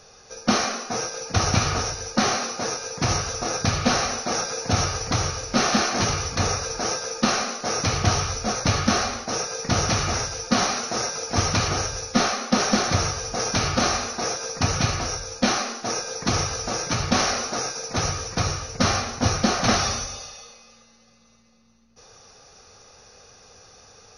ELECTRONIC MONSTER BEAT
I recorded this on my Roland electronic patch 'Monster' right off the Roland cube monitors to my Yamaha Pocketrak recorder. Thanks. :^)
Beat, Drums, Electronic, Rock, Roland, TD7